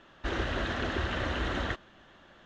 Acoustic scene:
park